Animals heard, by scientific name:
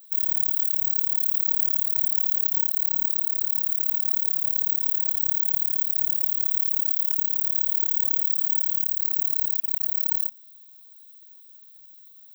Anelytra tristellata